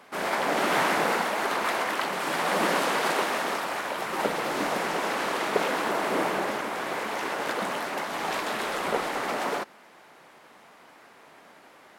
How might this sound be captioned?
Waves on shore of lake maggiore
Recorded under small bridge going into water. Waves break on a small beach at lake maggiore.
Recorded in Ticino (Tessin), Switzerland.